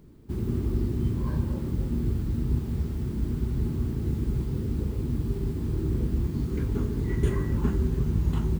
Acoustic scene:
residential area